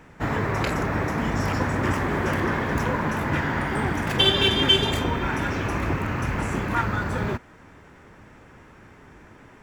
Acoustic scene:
street